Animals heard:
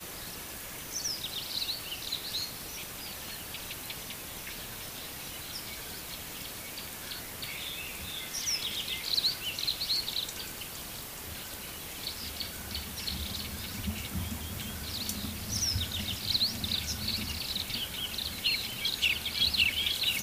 Brimstone Canary